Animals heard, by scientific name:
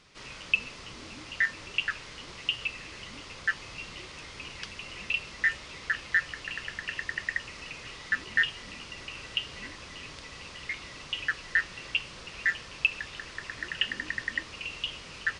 Boana bischoffi, Leptodactylus latrans, Sphaenorhynchus surdus